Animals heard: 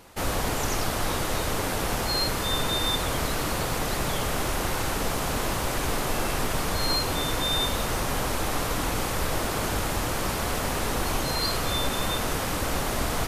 Dusky Flycatcher, Mountain Chickadee, Red-breasted Nuthatch